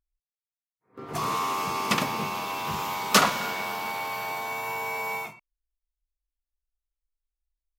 electric car BRAKE mechanism